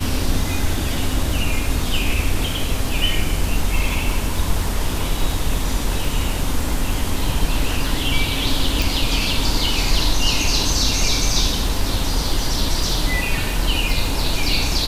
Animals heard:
American Robin, Black-throated Blue Warbler, Ovenbird, Red-eyed Vireo, Rose-breasted Grosbeak, Wood Thrush, Yellow-bellied Sapsucker